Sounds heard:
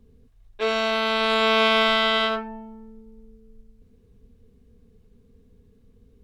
bowed string instrument, musical instrument, music